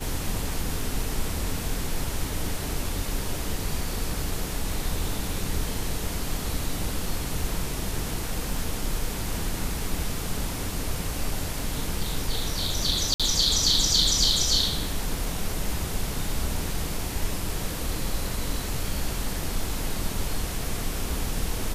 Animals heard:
Ovenbird, Winter Wren